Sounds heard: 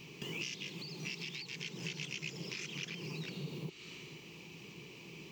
bird, wild animals, animal